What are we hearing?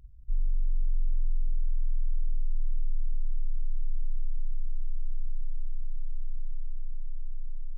Sub impact sound fx
Sub, low, massive